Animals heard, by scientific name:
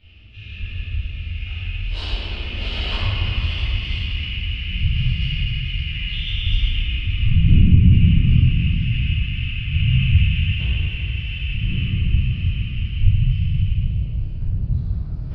Diceroprocta grossa